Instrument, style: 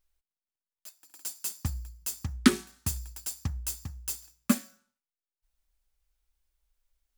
drum kit, hiphop